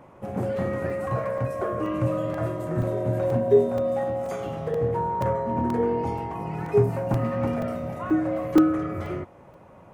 Chaos Music at MiM
This is a field recording from inside the "Experience Gallery" of the Musical Instrument Museum (Phoenix, Arizona). The Experience Gallery is full of gongs, bells, drums, gamelan instruments, stringed instruments, marimbas, xylophones, and even a theremin. A schoolgroup of children were let loose at the time of this recording.
Recorded in stereo with a Sony PCM-D50 (onboard mics, wide pattern) while in motion.
marimbas, gamelan, chaos, bells, musical-instruments, gongs, children, bedlam, noise, guitars, random, kids, strings, museum